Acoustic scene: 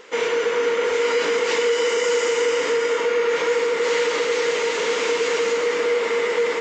subway